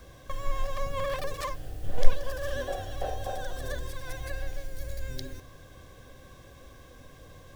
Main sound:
mosquito